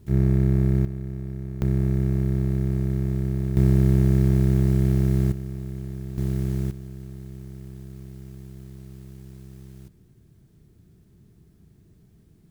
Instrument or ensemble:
clavisynth